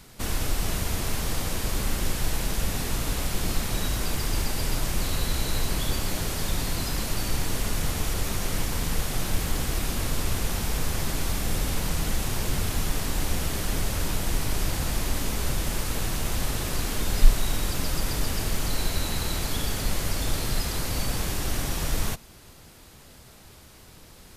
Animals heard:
Winter Wren